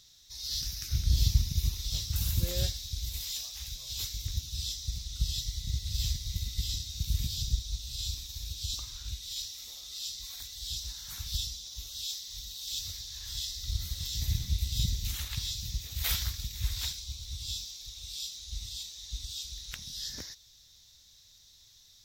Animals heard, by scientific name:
Psaltoda plaga